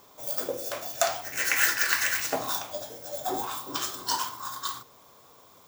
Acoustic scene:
restroom